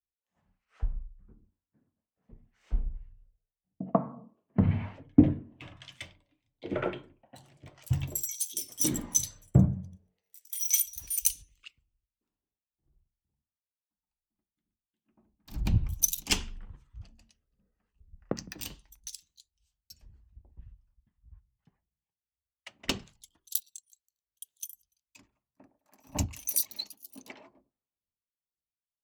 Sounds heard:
door open close, footsteps, keychain, wardrobe drawer open close